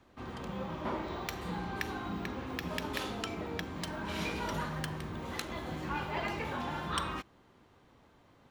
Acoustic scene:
restaurant